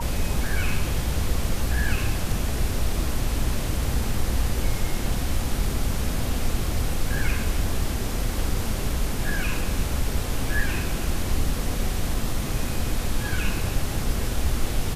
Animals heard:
Blue Jay